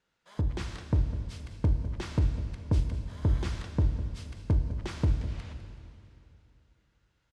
Drum Loop incorporating a Polaroid sample and a kick. 84BPM